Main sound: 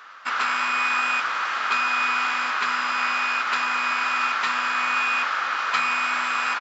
slide rail